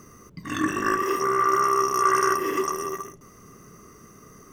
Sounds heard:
burping and eructation